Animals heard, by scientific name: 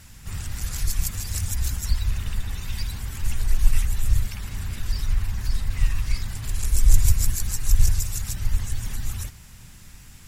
Pseudochorthippus parallelus